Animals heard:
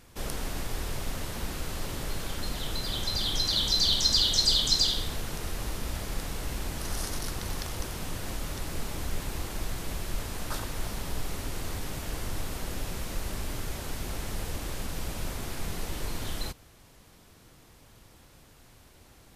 Ovenbird